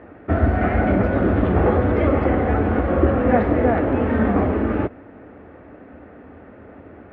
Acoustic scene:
crowded indoor